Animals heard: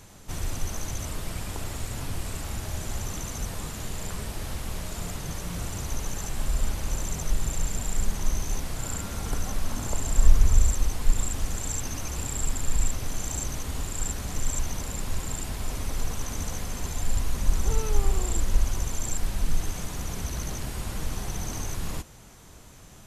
Hadada Ibis